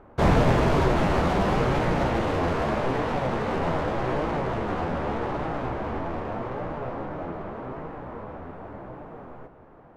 This launch is created with V-Station + some of my explosions in the package I uploaded recently. The sound is when a torpedo is launched above water, so it is much more crispier in it's sound then the other two.